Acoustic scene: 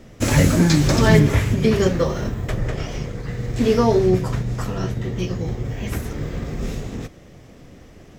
elevator